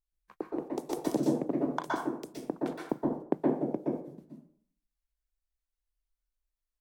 Gun-Shells on Carpet 2
Didn't see any clips for bullet shell/casings falling to a carpeted floor, so I made some. Done using 22. shells, a cheap mic and Sound Forge. This is one clip with several shell/casings hitting the carpet. Ideal for fully automatic gun.
Gun, casing, casing-on-carpet, shell